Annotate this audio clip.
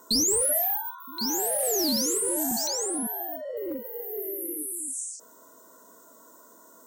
fastwalker shortwave tones 01
Just a very simple experiment I performed in Audacity. I was messing around with tone generated "chirps". I duplicated a single chirp, multiplied it and added additional sound effects to give it a 1950s science fiction shortwave type of sound.
I will be uploading more sounds as I am able to.
Have fun out there in audio land!
Best Wishes!
Massachusetts, square, 02157, wave, fiction, sci-fi, shortwave, science, noise